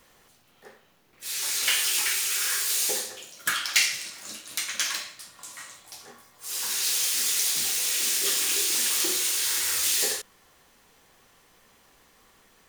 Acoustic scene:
restroom